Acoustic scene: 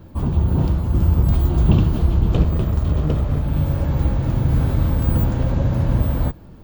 bus